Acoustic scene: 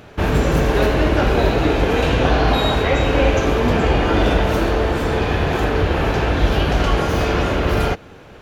subway station